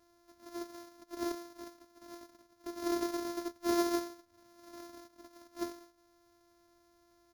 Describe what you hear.
Windows being broken with vaitous objects. Also includes scratching.